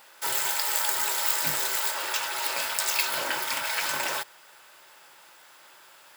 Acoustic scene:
restroom